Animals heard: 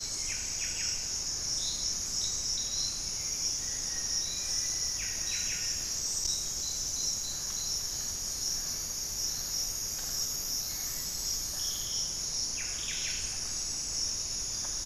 Black-faced Antthrush, Buff-breasted Wren, Hauxwell's Thrush, unidentified bird